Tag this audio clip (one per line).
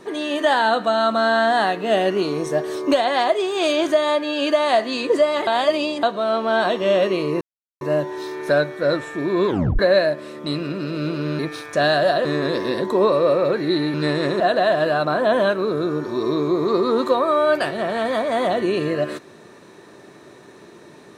carnatic
compmusic